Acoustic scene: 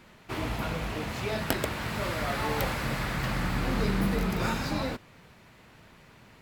restaurant